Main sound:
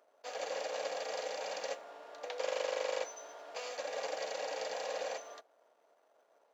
slide rail